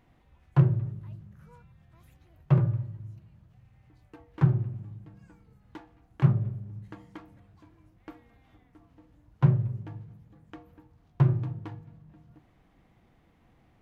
190621 0378 FR JapaneseDrums
Japanese drummers in Paris (France).
This audio file is one of the recordings I made during the “fête de la musique 2019” (music festival) held in France every year on June 21st. Here, you can hear traditional Japanese drums played by members from the Paris Taiko Ensemble. In this recording, some of them are playing the drums while others are demonstrating martial art. Because they play outdoor (in a square of Paris), you can also hear voices from the people watching, and some sounds from the city around.
(If you like Japanese drums, please note that 8 additional recording made during this nice performance from the Paris Taiko Ensemble are available on my home page.
Recorded in June 2019 with an Olympus LS-P4 (internal microphones, TRESMIC system on).
Fade in/out and high pass filter at 140Hz -6dB/oct applied in audacity.
Japan, music-festival, ambience, Japanese, traditional, field-recording, street, Taiko, soundscape, France, fete-de-la-musique, drummers, atmosphere, Paris, drums